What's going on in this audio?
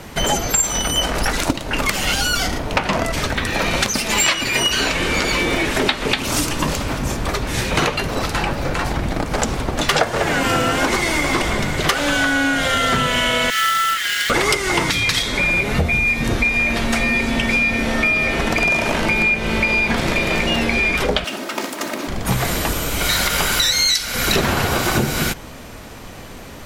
electric forklift hydraulic stretch foil tear
electric, forklift, hydraulic